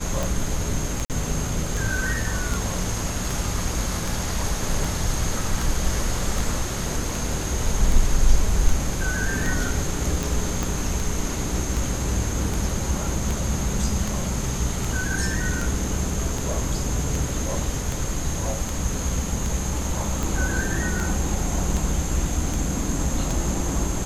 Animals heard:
Long-tailed Manakin, Rufous-capped Warbler